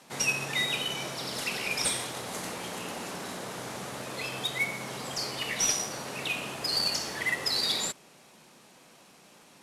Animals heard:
Eastern Towhee, Gray Catbird